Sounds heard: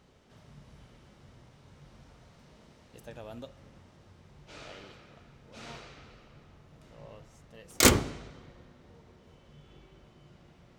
motor vehicle (road), vehicle